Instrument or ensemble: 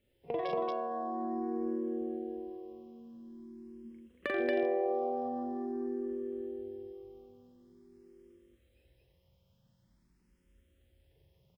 electric guitar